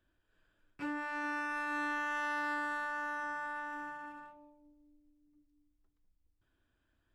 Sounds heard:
bowed string instrument, musical instrument, music